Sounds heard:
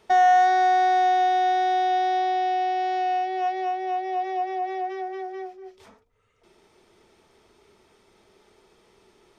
wind instrument and woodwind instrument, musical instrument, music